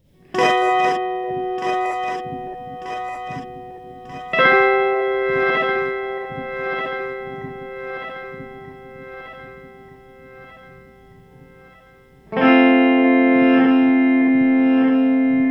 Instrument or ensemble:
electric guitar